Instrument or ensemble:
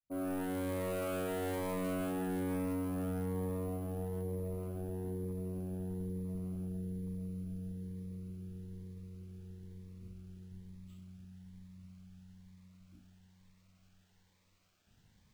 folk harp